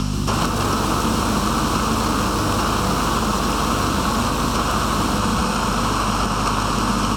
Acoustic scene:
restroom